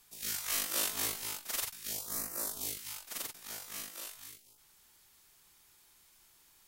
julie doreau son2
for this one I decided to use white noise, longer or shorter, modified with tremolo and a slower tempo and accelerated speed. Eevery sound was melted at the beginning and end, one noise has been reversed.